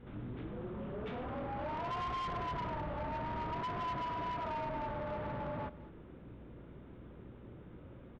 AMB Weather typhoon indoor wind howling windows slapingng 5'07''
Recording with my Zoom H4next.
Typhoon is very common in Taiwan in summer.
H4n, Typhoon